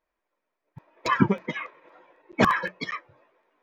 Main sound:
cough